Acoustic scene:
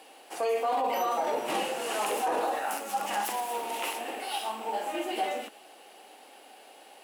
crowded indoor